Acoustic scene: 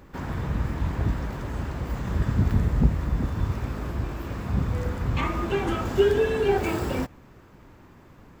street